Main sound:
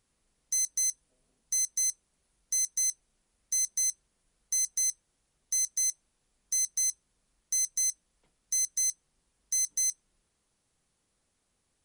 alarm